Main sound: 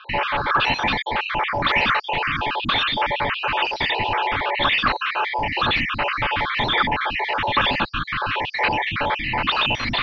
slide rail